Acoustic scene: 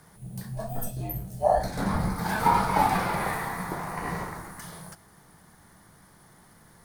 elevator